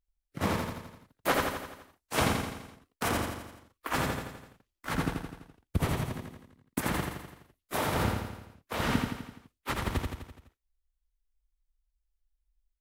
Footsteps Walk (x12)- Moutain Boots - Snow.
Gear : Tascam DR-05